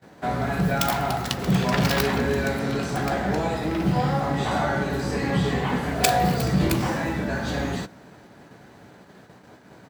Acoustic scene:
restaurant